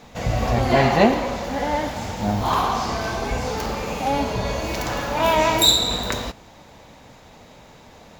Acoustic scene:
crowded indoor